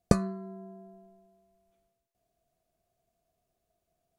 Percasserole rez A 1
household, percussion